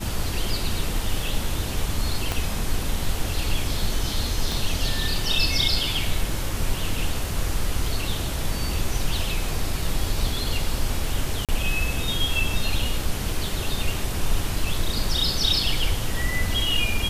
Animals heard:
Hermit Thrush, Mourning Warbler, Ovenbird, Red-eyed Vireo